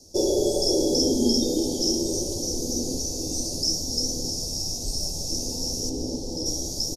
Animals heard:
Amazonian Grosbeak, Hauxwell's Thrush, Plain-winged Antshrike